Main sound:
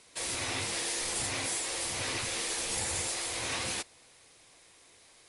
vacuum cleaner